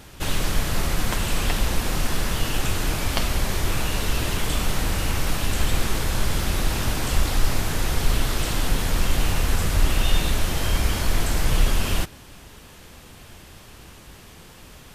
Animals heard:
Black-capped Chickadee, Red-eyed Vireo